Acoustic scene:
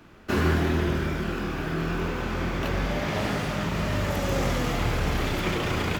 residential area